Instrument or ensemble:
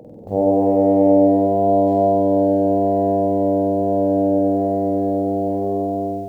french horn